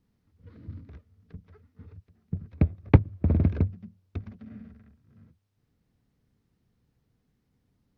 Contact Stair Creak 2
Creaks and groans. Muffled with a bit of crunch from microphones
Microphone: 2 x cDucer contact mic's in stereo